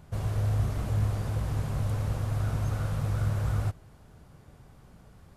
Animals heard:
American Crow